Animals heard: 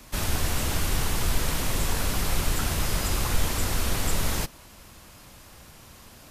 Black-throated Green Warbler